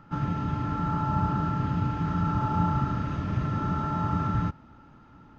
Hover engine 2
Sound of an anti-gravity hover device starting up, humming for a short while and shutting down again.
Created as an experiment for a short film.
Component sounds: A spinning hard drive, a vacuum cleaner and a fridge.